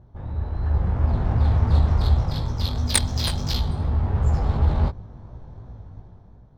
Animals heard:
Black-capped Chickadee, Eastern Wood-Pewee, Ovenbird